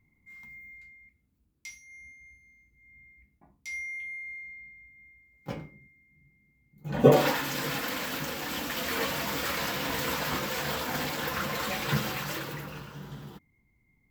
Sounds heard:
phone ringing, toilet flushing